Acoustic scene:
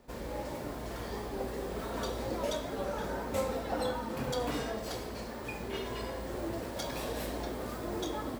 restaurant